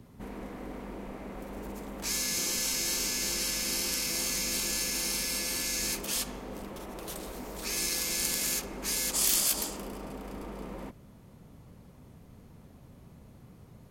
Snack Automat Westfalenkolleg
a snack machine in school